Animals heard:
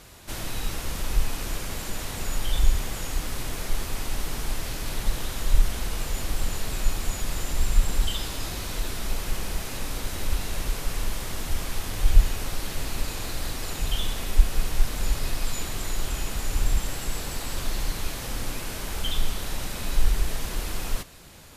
Golden-crowned Kinglet, Mountain Chickadee, Red-breasted Nuthatch, Western Tanager, Yellow-rumped Warbler